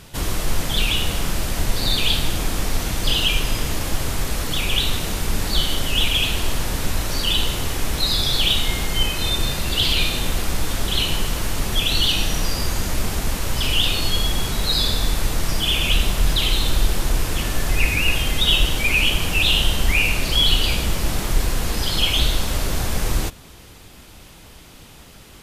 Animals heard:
Black-throated Green Warbler, Hermit Thrush, Red-eyed Vireo, Scarlet Tanager